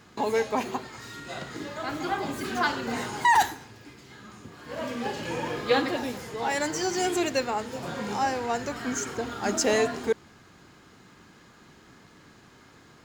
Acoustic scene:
restaurant